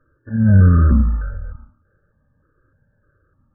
Alien Cow 1
The large bovine slowly wanders past the intergalactic hero while it chews cud with all six of it's mouths. If this describes your sound needs you've found the perfect sound.
alien, animal, ethereal, future, futuristic, grunt, moo, noise, sci-fi, science-fiction, space, strange